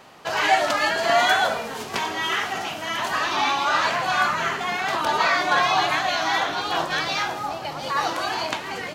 Thailand Bangkok crowd ext schoolchildren schoolyard or quiet street
Bangkok, crowd, ext, field, quiet, recording, schoolchildren, schoolyard, street, Thailand